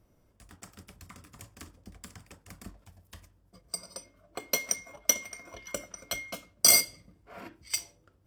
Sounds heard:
cutlery dishes, keyboard typing